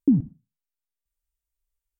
Quick Beep High to Low
Made in Audacity - Chirp 300hz to 100hz, added reverb
digital, videogame